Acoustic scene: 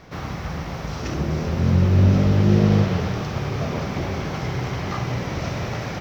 residential area